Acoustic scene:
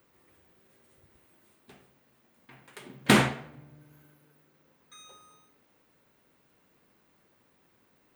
kitchen